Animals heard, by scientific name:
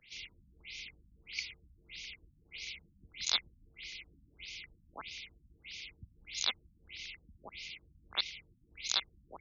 Tessellana tessellata